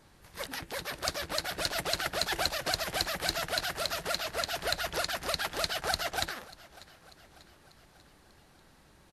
mySound LBFR leslia
Sounds from objects that are beloved to the participant pupils at La Binquenais the secondary school, Rennes. The source of the sounds has to be guessed.
Rennes, pencil, France, Binquenais, my, case, Leslia, sound, La